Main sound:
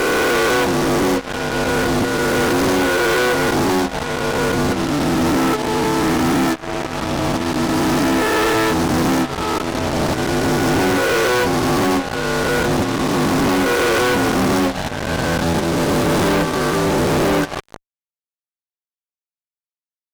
guitar